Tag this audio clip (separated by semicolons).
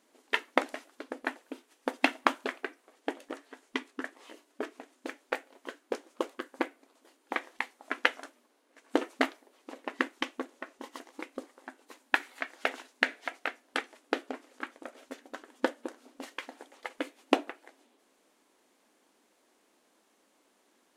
Action; Battle; Fight; Foley; Shoes; Shuffle; War